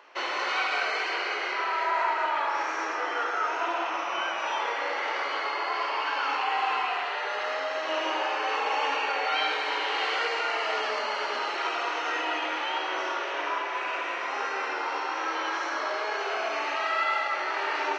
A more effective attempt than UnrelentingAgony1, this time with an improved AnalogBox circuit and fewer artifacts. It's a mix of 3 separate runs of an AnalogBox circuit I designed to sound just human enough to be disturbing. The first one I put into my "musical" pack but this one has less of the background "singing" and so I'm going to put it in the Backgrounds pack instead. Also, this file is a seamless loop, unlike the first attempt.
Warning: any sensitive person should avoid listening to this. Most people will find it overwhelming to listen to the entire duration of the clip (my apologies to the moderator who gets to approve this). Just keep reminding yourself that it was generated entirely by a virtual synthesizer circuit. No humans or other living creatures or any recorded sounds were used in producing this sound, despite what you may think you hear. It's lots of oscillators and filters, some delays, etc., with the generated bytes written to the disk drive. That's all.
abox, anguish, crying, despair, hell, horror, loop, sadness, singing, suffering, torment, vocals, wailing